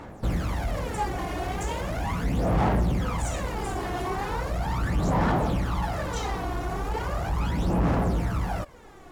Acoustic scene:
subway station